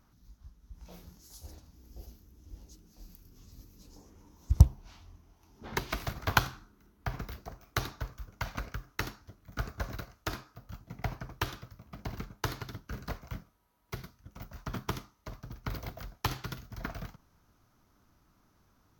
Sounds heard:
keyboard typing